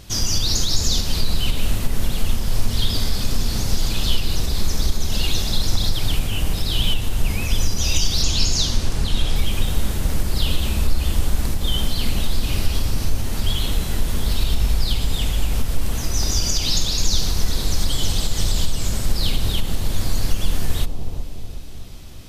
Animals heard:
Black-and-white Warbler, Black-capped Chickadee, Black-throated Blue Warbler, Chestnut-sided Warbler, Mourning Warbler, Ovenbird, Red-eyed Vireo